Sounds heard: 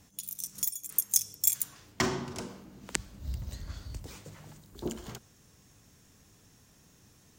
door open close, keychain